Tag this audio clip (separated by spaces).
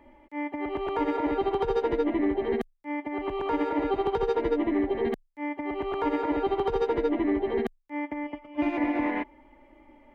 falling pad space